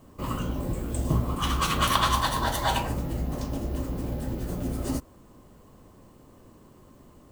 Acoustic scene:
restroom